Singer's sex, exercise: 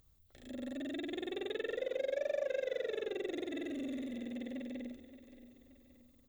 female, scales